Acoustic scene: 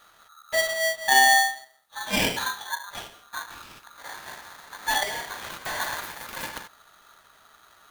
elevator